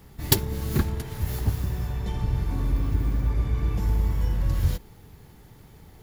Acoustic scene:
car